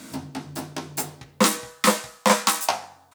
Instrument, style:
drum kit, rock